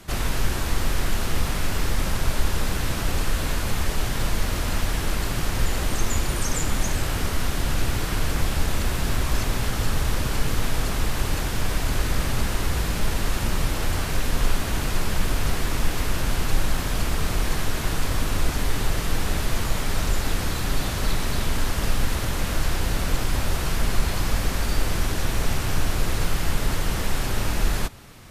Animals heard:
Blackburnian Warbler, Ovenbird